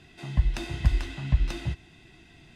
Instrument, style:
drum kit, jazz